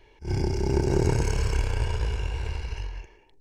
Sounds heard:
growling, animal